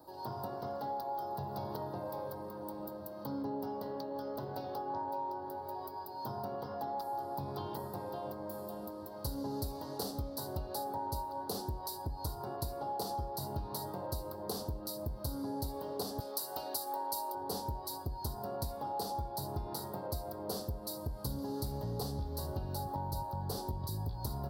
Thank you for listening.
Enhance your next project with this track featuring a catchy tune and an exuberant atmosphere, this track is a combination of pop and rock. The tune has an upbeat rhythm that is perfect for projects that are concerned with advancement and experiencing life to the maximum extent possible.
USAGE RIGHTS AND LIMITATIONS
ABOUT THE ARTIST
Creatively influenced by the likes of Vangelis, Jean Michel Jarre, KOTO, Laserdance, and Røyksopp, Tangerine Dream and Kraftwerk to name a few.
USAGE RIGHTS AND LIMITATIONS
Thank you for your cooperation.
Take care and enjoy this composition!